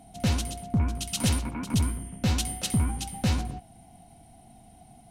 120bpm Loop P106
Processed acid-loop 120 bpm with drums and human voice